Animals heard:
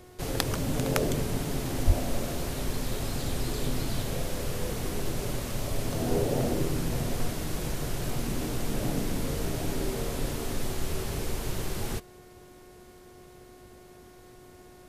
Blackburnian Warbler, Ovenbird